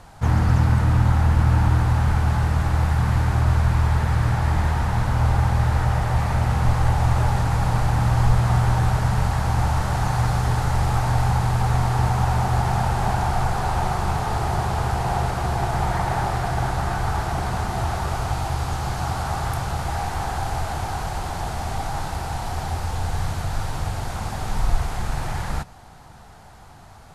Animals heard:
Chestnut-sided Warbler